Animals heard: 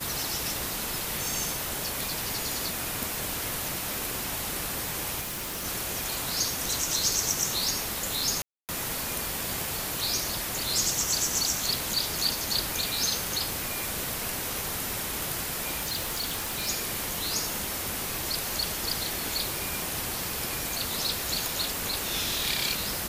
Gray-backed Camaroptera, Tawny-flanked Prinia